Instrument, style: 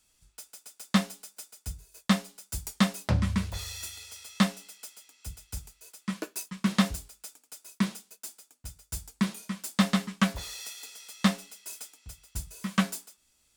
drum kit, rock